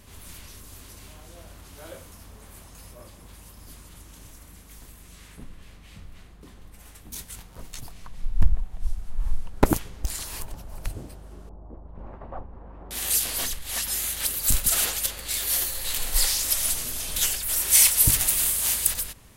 Industrial Blue foam (Noise)
Stereo
I captured it during my time at a lumber yard.
Zoom H4N built in microphone.